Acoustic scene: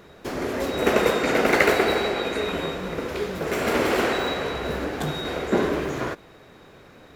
subway station